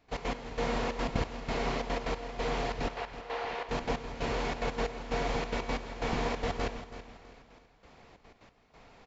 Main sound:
fan